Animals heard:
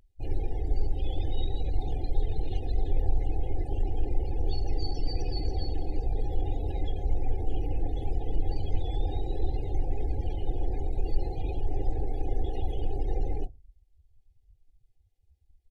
Eastern Wood pewee, Yellow-rumped Warbler